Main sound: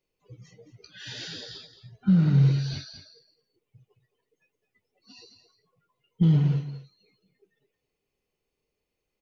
sigh